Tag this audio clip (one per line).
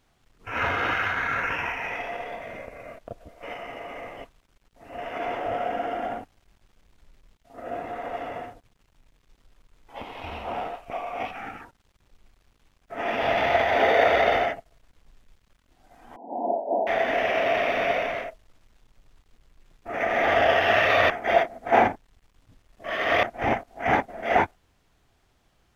etc
snuffle